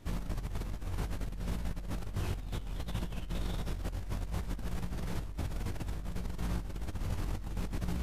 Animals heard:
Purple Finch